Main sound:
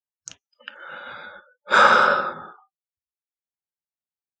sigh